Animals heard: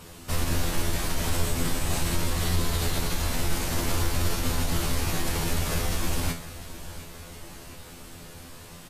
Golden-crowned Kinglet, Yellow-rumped Warbler